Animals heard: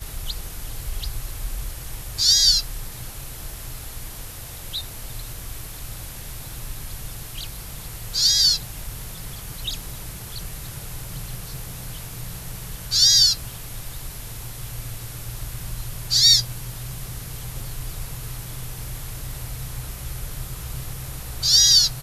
Hawaii Amakihi, House Finch